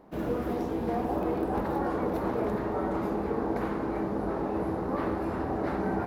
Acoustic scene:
crowded indoor